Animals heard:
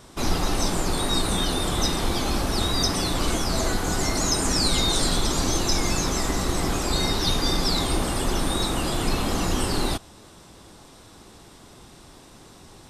Rufous-collared Sparrow